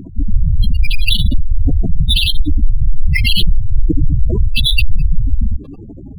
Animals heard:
Eastern Wood pewee, Red-eyed Vireo